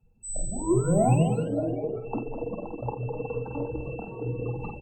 ninebot z10 electric wheel startup JRF contact RXed
Ninebot Z10 electric wheel recorded with Jezz Ryley French stereo contact mics + art audio dual active dbox + sound devices mixpre6
wheel, drive, spinning, EUC, electric, motor, science, future, contact-microphone